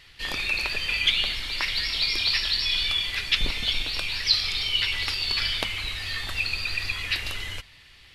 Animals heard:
Apapane, Hawaii Amakihi, Iiwi